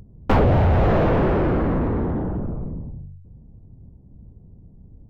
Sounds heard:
explosion